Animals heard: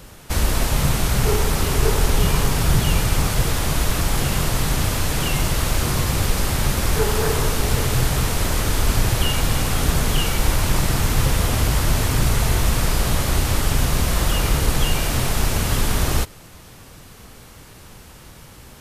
American Robin